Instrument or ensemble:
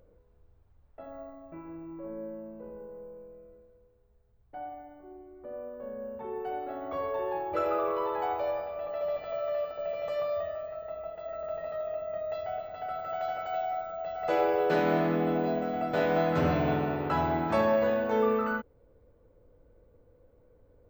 solo piano